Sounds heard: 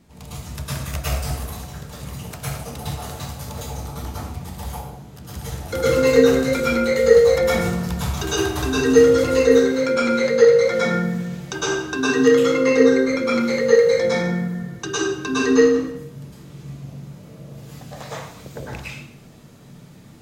keyboard typing, phone ringing